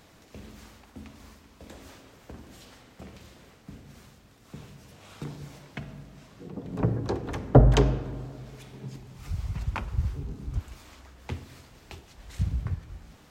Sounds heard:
door open close, footsteps